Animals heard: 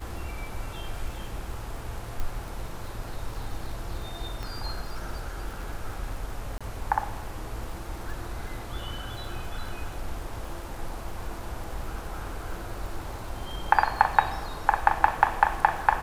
American Crow, Hermit Thrush, Ovenbird, Yellow-bellied Sapsucker